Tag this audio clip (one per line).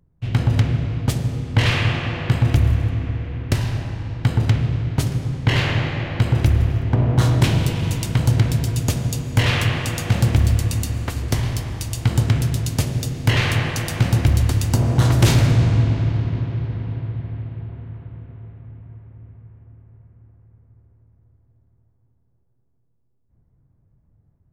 drums
kong